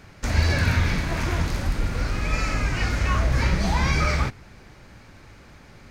Paris Square Trinité
Paris, France, a playground Place de la Trinité. Made with Zoom H4 recorder and binaural Core sound set of microphones. July 2012
Cars passing by, kids playing, distant water fall, voices...
ambience, binaural, field-recording, kids, traffic, urban